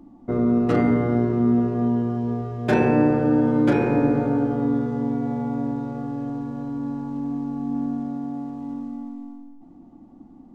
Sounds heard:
musical instrument, music